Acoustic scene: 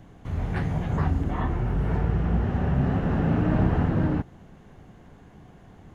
bus